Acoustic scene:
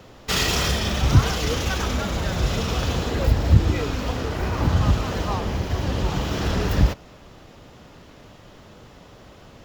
residential area